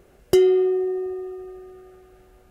pan hit4
hitting my kitchen pan
hit, kitchen, pan, pot